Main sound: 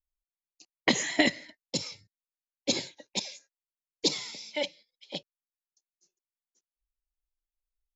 cough